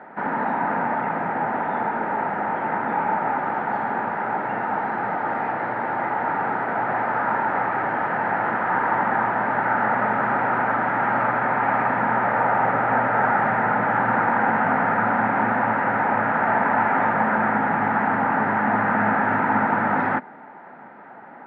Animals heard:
Gray Catbird